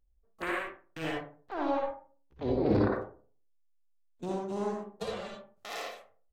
HAPPY BIRTHDAY REMASTERED
fart, flatulence, happy-birthday, comedy